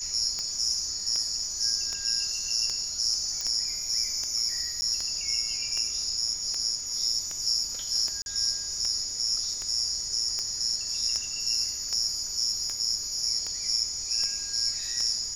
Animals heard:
Black-faced Antthrush, Gray Antbird, Hauxwell's Thrush, Little Tinamou, unidentified bird